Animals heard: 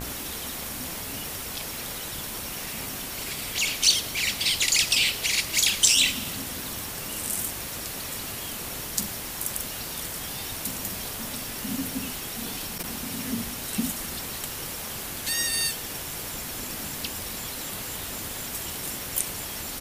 Gray-backed Camaroptera, White-browed Sparrow-Weaver